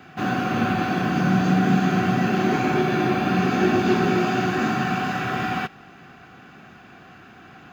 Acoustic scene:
elevator